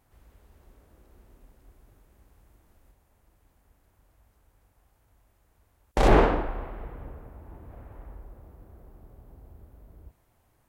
Kaksi kaikuvaa laukausta etäällä. (Obuhff, 305 mm, venäläinen tykki, vm 1911-1915).
Paikka/Place: Suomi / Finland / Helsinki, Kuivasaari
Aika/Date: 06.12.1997